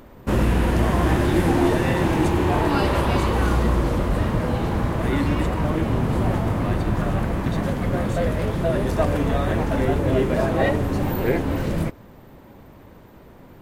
Beach bar
Ambient sound of bar in the beach walk of Gandía in an afternoon of a day of november with calm weather. You can hear people in a quiet bar with an ambient sound of the beach.
a, bar, beach, gand, people, walk